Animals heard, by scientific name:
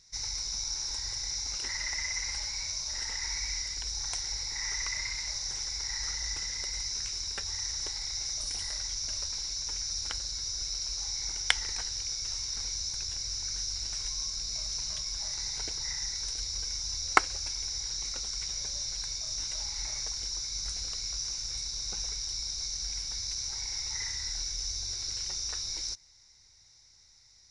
Boana albopunctata, Boana lundii